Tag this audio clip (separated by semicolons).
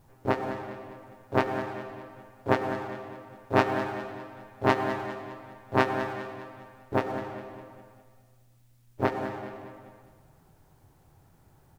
alarming; brass; brass-band; horn; trombone